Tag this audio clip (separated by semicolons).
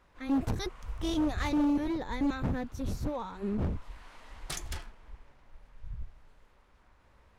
clack; can; garbage-can